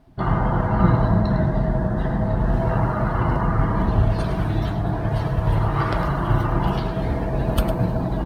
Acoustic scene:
elevator